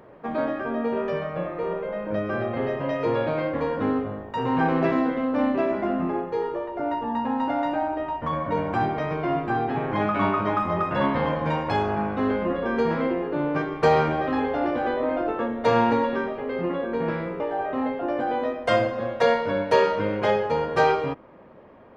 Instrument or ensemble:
solo piano